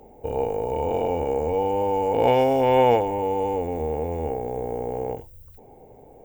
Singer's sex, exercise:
male, arpeggios